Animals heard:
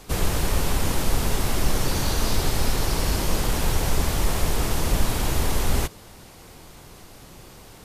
Chestnut-sided Warbler